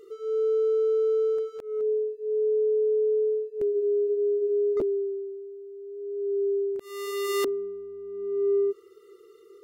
to 400 to 440 hertz with various effects (wahwah, phaser)